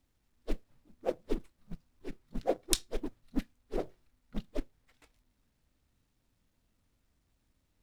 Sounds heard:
whoosh and swoosh and swish